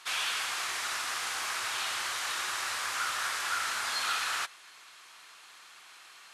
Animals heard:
American Crow, Red-eyed Vireo